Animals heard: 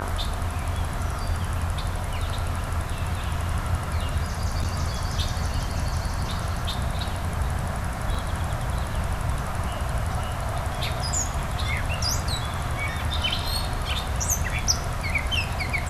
Gray Catbird, Red-winged Blackbird, Song Sparrow, Swamp Sparrow